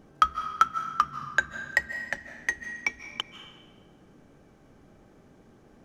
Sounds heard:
marimba and xylophone, mallet percussion, percussion, musical instrument, music